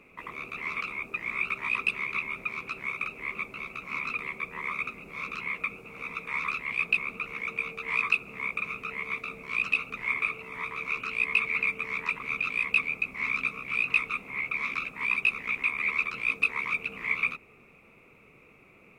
sherman frogs 11 04mar2010
Recorded March 4th, 2010, just after sunset.